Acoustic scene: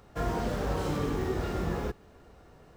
crowded indoor